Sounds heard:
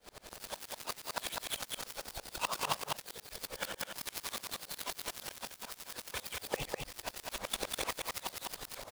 whispering, human voice